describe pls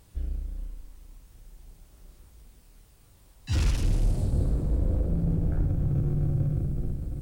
NUOVI SPARI ROBOT
processing the usual metallic sound with pro tools plug in, here is the sound